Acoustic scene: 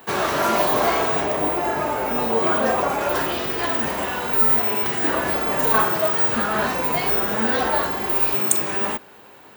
cafe